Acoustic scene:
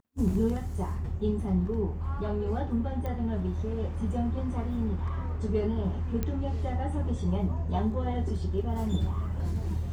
bus